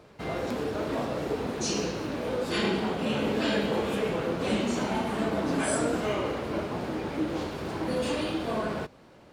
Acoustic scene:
subway station